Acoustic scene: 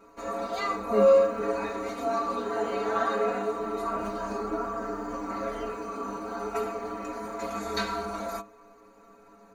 cafe